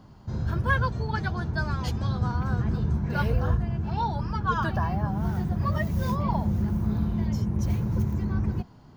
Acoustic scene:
car